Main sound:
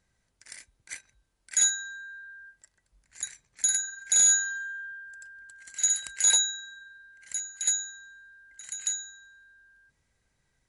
bicycle